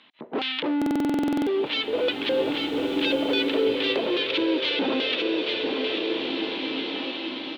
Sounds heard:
electric guitar, guitar, plucked string instrument, musical instrument, music